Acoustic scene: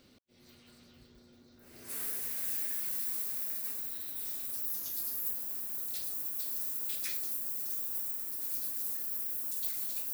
restroom